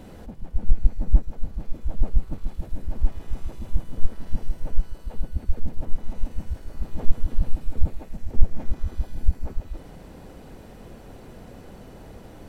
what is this
Noise Garden 15
1.This sample is part of the "Noise Garden" sample pack. 2 minutes of pure ambient droning noisescape. Repetitive random noise bursts.